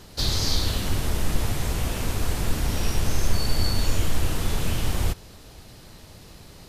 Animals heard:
Black-throated Green Warbler, Ovenbird